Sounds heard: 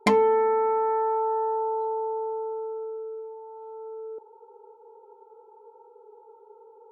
acoustic guitar, guitar, plucked string instrument, musical instrument, music